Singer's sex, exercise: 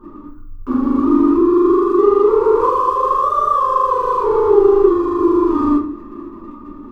female, scales